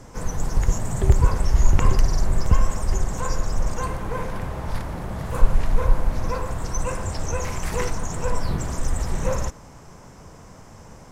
Gafarró 2 Adrián, Lídia i Shelly
En aquest enregistrament s'escolta un gafarró a sobre d'un arbre que estava al costat d'un estany. Això ha estat al parc de la Solidaritat al Prat de Llobregat.